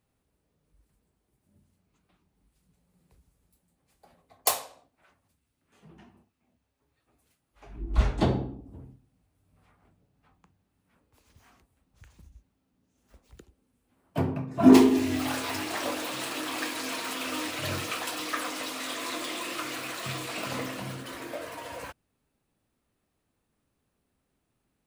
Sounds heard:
door open close, light switch, toilet flushing